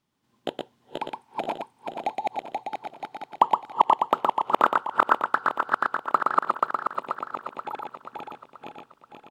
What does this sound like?
A bunch of vocally produced pops and bubble sounds I made for objects in a short animation project.
Recorded in Audacity using the stock mic in a 2010 MacBook Pro.